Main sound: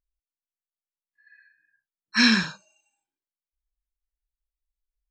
sigh